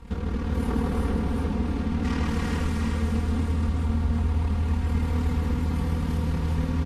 Condo Construction
recorded on a Sony PCM D50